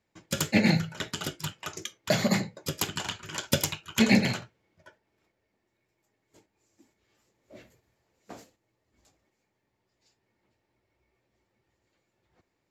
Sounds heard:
keyboard typing